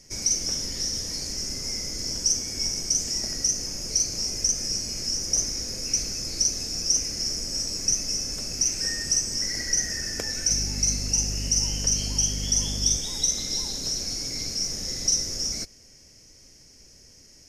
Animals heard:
Black-faced Antthrush, Black-tailed Trogon, Dusky-capped Greenlet, Dusky-throated Antshrike, Hauxwell's Thrush, unidentified bird